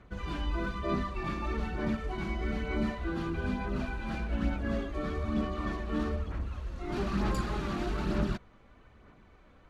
carousel brighton
The carousel of brighton beach.
amusement, brighton, carousel, drehorgel, fair, faire, fairground, hurdy-gurdy, karussell, merry-go-round, rides, street-organ